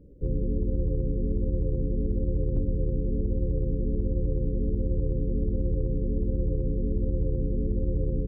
A deep, windy loop that sounds like nothing in particular, but makes you feel uneasy. Could be used to establish a feeling of anxiety or fear.
creepy, air, artificial, phantom, deep, suspense, weird, thrill, spooky, drone, ambience, atmosphere, wind, scary, ambient, dark, haunted, anxious, horror, eerie